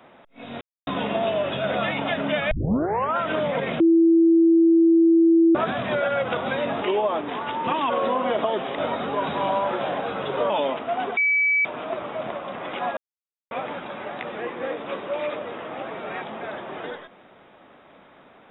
accidental documentation of spontaneous celebration of fans of the Poznan football team Lech-Kolejorz which won the Polish championship. Recordings are made by my friend from England Paul Vickers (he has used his camera) who was in the center of Poznan because of so called Annual Museums Night. It was on 15.05.2010. The celebration has placed on Old Market in Poznanń. In this recording we can hear the Lech-Kolejorz bugle call that started the celebration and by the way the devastation of the center of Poznan. This recording is made on Roundabout Kaponiera about 2 km from the Old market.